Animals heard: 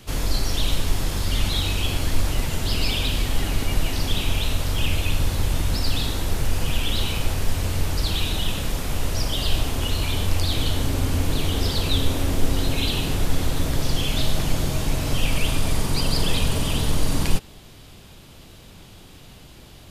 Red Squirrel, Red-eyed Vireo